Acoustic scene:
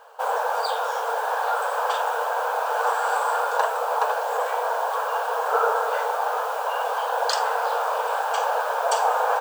residential area